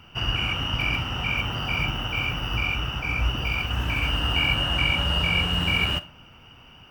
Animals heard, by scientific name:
Oecanthus fultoni